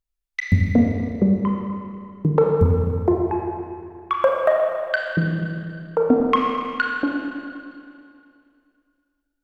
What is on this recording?
tom loop w/random pitch modulation
synthetic, percussion